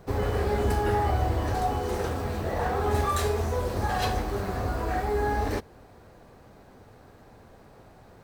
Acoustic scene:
cafe